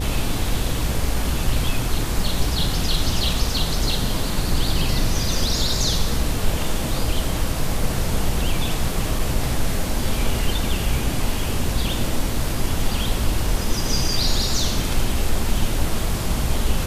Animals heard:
Black-throated Blue Warbler, Chestnut-sided Warbler, Ovenbird, Red-eyed Vireo